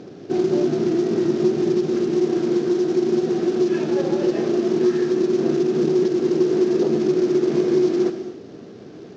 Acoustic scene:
subway